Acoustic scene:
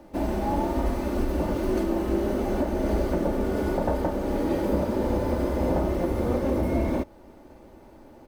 subway